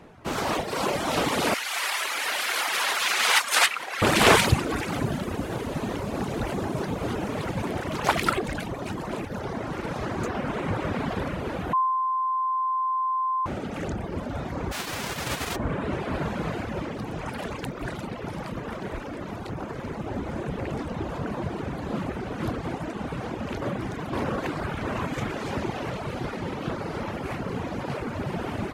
ocean waves surround me
I was standing in the ocean during the recording
ZoomH2N
Name me if You use it:
Tamás Bohács